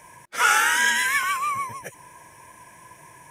Pure unadulterated wheeze.
Air, Breath, Breathe, Breathing, Heat-Attack, Hot, Man-Wheezing, Wheeze, Wind, Winded